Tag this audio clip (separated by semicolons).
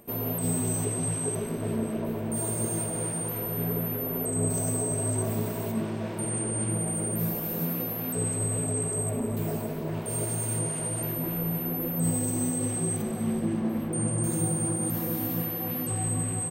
electricity; ambient; synth; analog; dreaming; doepfer; background; eurorackmodular; noise; drone; dream; synthesizer; electro; atmosphere; sound-design; minimal; synthesis; ambiance; self-modulation; com; electronic; buchla; glitch; dreadbox; experimental; dronemusic